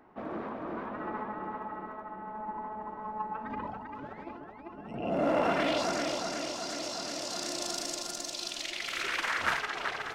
ESERBEZE Granular scape 20
16.This sample is part of the "ESERBEZE Granular scape pack 2" sample pack. 4 minutes of weird granular space ambiance. Science fiction from Nebula.
drone, effect, electronic, granular, reaktor, soundscape, space